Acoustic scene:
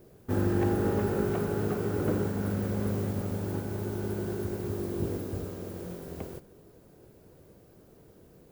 residential area